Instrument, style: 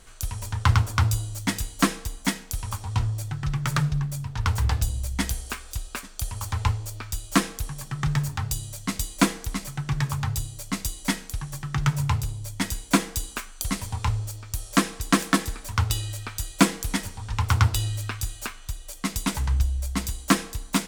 drum kit, latin